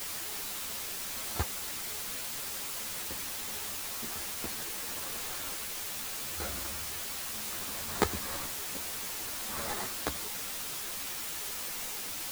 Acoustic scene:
elevator